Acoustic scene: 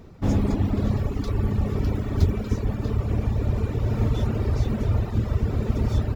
bus